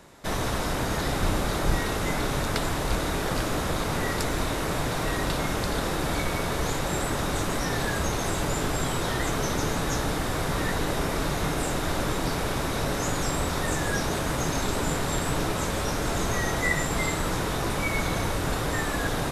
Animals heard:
Steely-vented Hummingbird, Yellow-backed Oriole